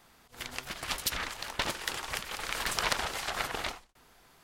Papers Flapping; Intense
Paper being flapped intensely.
flapping, paper, wind, pages, intense, rustling